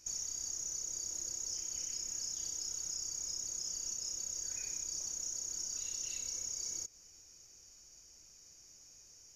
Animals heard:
Black-faced Antthrush, Buff-breasted Wren, Cobalt-winged Parakeet, Ringed Woodpecker, unidentified bird